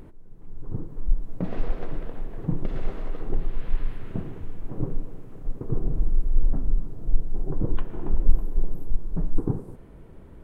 Firework background
New year fireworks
explosion, firework, new-year